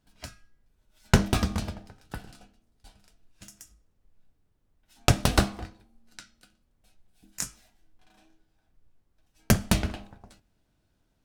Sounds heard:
thump and thud